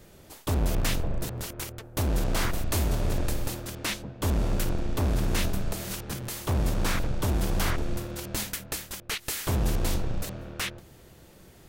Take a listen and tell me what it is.
Noisy analog drum loop made with a distorded kick/snare, the stab is made using a Minimoog with soft reverb